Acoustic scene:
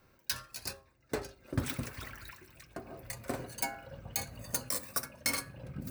kitchen